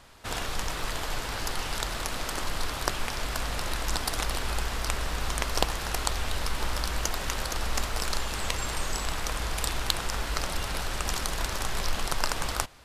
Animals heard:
Blackburnian Warbler